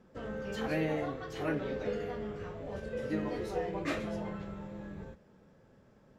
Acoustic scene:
crowded indoor